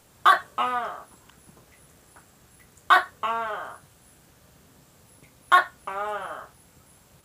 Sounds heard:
animal